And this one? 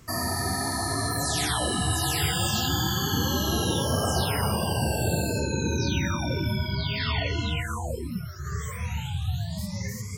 futuristic laser shutdown
A futuristic sound I made by taking a picture of my dog Cody’s cage and turning it into a spectrogram.
laser, futuristic, shutdown, spectrogram, future, spaceship, sci-fi